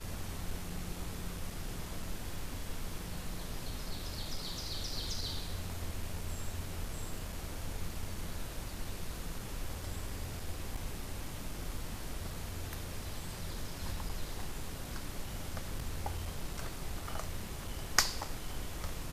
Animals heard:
American Robin, Ovenbird